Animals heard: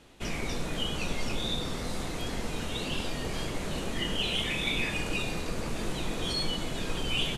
Iiwi, Red-billed Leiothrix